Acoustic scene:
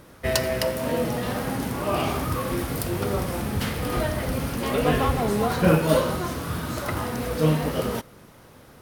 restaurant